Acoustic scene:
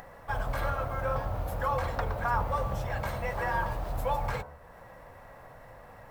car